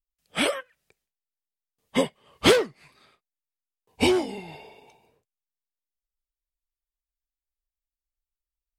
AS016231 Short Exertion
voice of user AS016231
human, male, voice